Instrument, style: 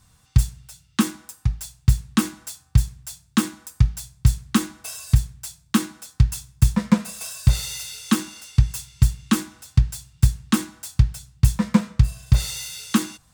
drum kit, rock